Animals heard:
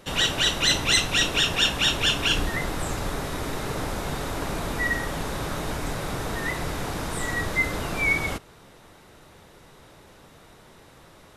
Roadside Hawk, Yellow-backed Oriole